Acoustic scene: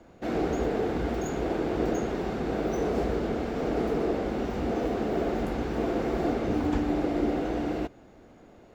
subway